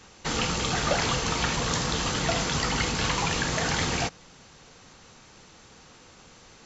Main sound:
pump